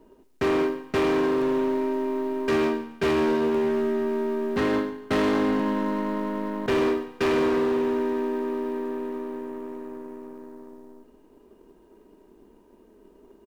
Piano Jazz Chords
piano, music